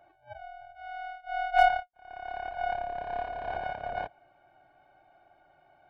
Digital Modulation and Feedback 01
Feedback and interferences created with Pro Tools HD 10 and plug-ins for sound designers and sound artists.
Modulating-amplitude, Noise